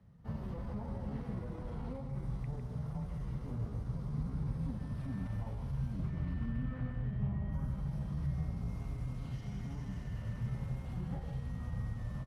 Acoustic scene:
cafe